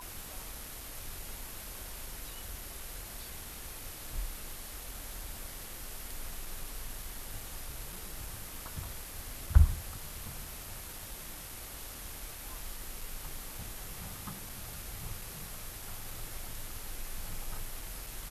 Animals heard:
Hawaii Amakihi